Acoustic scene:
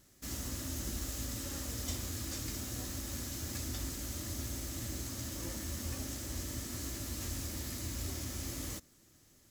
restaurant